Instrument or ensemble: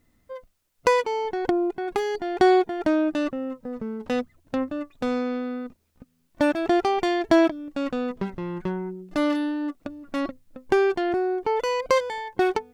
acoustic guitar